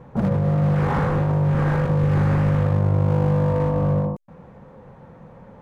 Tech Horn
A blaring horn made up of lots of synthetic sounds layered over the top of one another.